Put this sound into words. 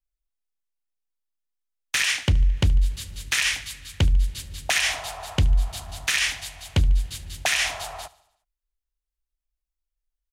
A beat with some effects.